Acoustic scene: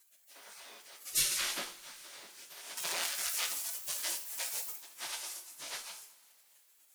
restroom